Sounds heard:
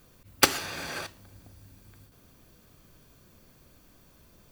fire